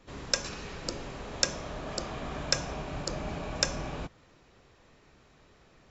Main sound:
valve